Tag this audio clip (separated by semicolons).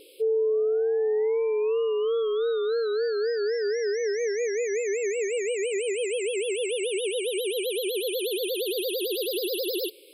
multisample; mono; ufo